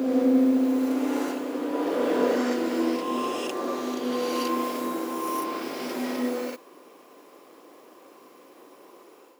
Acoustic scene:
restaurant